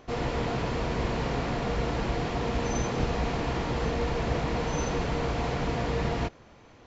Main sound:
fan